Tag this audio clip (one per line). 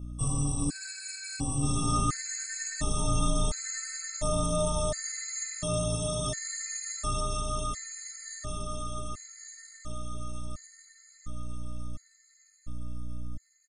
ambient
background
deep
effect
emergency
futuristic
fx
hover
impulsion
pad
Room
sci-fi
sound-design
space
spaceship
starship